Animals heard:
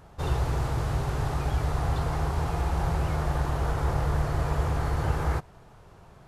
American Robin